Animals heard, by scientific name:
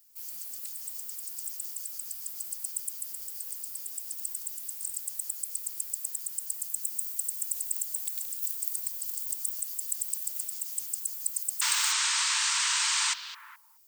Decticus albifrons